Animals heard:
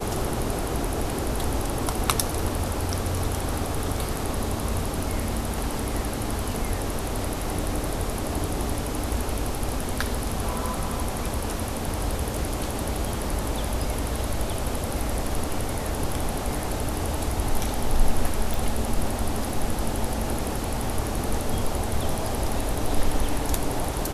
Canada Goose